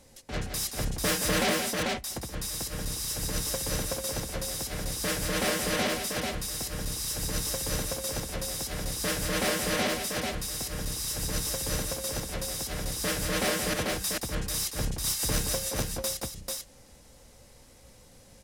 Gated Drums 008 - gate before echo
gated-drums, processed, drums, delay, gate, vst, gated, echo, effect